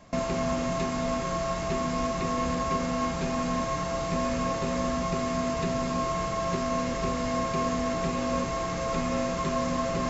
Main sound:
slide rail